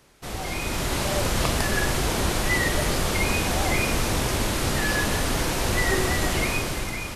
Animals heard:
Yellow-backed Oriole